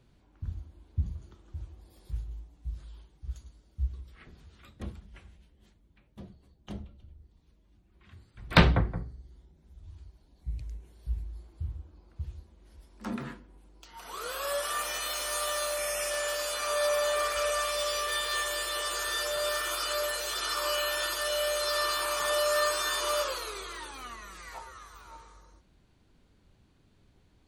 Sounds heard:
footsteps, vacuum cleaner, wardrobe drawer open close